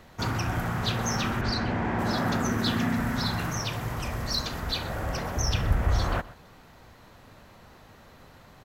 Sunny February afternoon, Røsnæs Kalundborg in Denmark. Garden surroundings. A single bird is singing, wind, bamboo bush weaves in the air, distant cars and a plane overfly. Recorded with Zoom H2 build in microphones.
airplane, ambience, ambient, bird, denmark, field-recording, garden, kalundborg, nature, plane, soundscape, wind